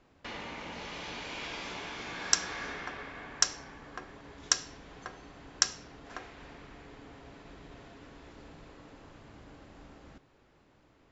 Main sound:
valve